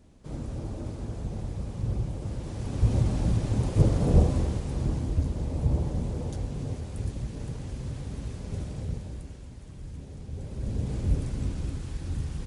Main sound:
thunder